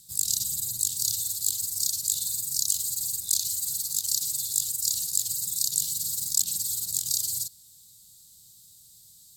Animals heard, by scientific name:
Stauroderus scalaris